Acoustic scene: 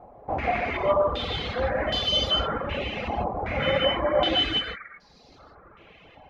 subway station